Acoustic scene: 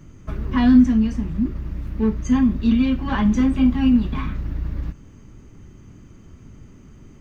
bus